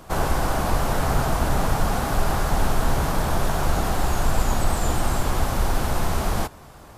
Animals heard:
Blackburnian Warbler